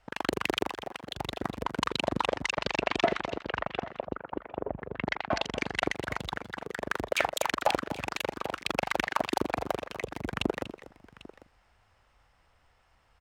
fizzy underwater break
abstract, digital, glitch, noise, sound-design